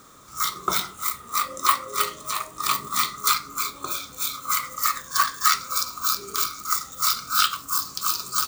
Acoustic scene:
restroom